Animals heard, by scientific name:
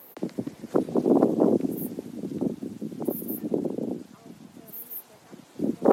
Ephippiger ephippiger